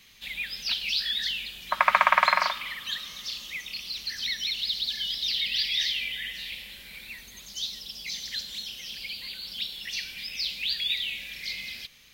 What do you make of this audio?
Linnunlaulu, lintuja metsässä / Birdsong, birds in the forest, woodpecker
Metsä, kesä, pikkulinnut laulavat vilkkaasti ja kirkkaasti lehtimetsässä, välillä tikka rummuttaa.
Paikka/Place: Suomi / Finland / Kesälahti
Aika/Date: 02.06.1990
Birds, Field-Recording, Finland, Finnish-Broadcasting-Company, Forest, Linnut, Luonto, Nature, Soundfx, Summer, Suomi, Tehosteet, Yle, Yleisradio